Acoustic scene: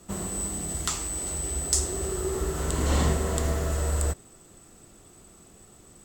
elevator